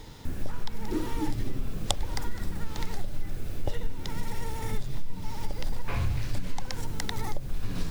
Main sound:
mosquito